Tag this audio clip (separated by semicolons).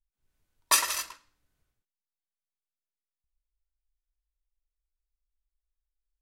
Panska; dishes; Czech; CZ; Pansk; canteen; drink; eating